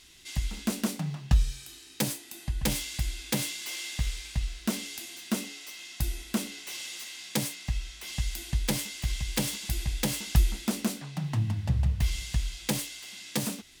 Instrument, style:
drum kit, rock